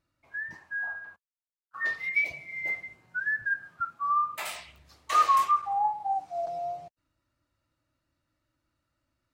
Whistle Project 5
I did some whistling and effected the speed, pitch, and filters in a few ways